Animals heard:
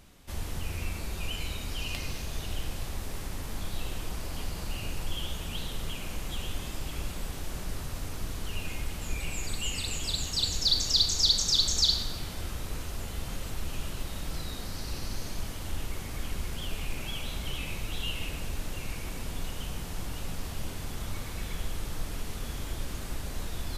American Robin, Black-throated Blue Warbler, Blackburnian Warbler, Blue Jay, Ovenbird, Pine Warbler, Red-eyed Vireo, Scarlet Tanager